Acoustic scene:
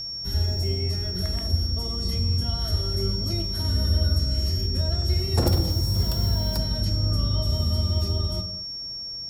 car